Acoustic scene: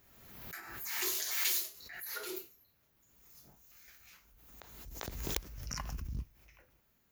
restroom